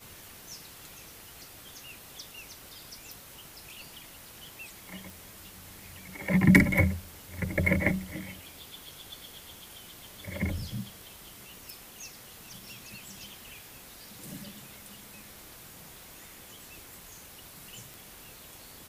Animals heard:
Northern Puffback, Speckled Mousebird